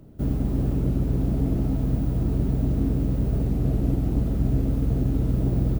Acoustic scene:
car